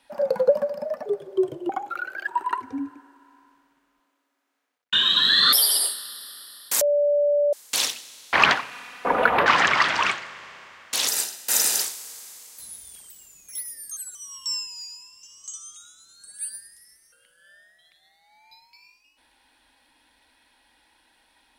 A mini-collection of noises that can be extracted for single dramatic uses, likely in a horror production.